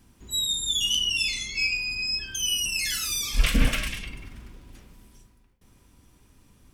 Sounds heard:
squeak